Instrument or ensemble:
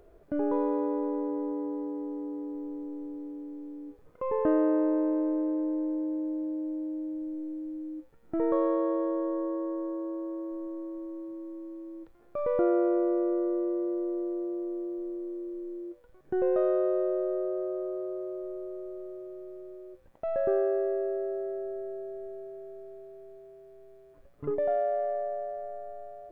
electric guitar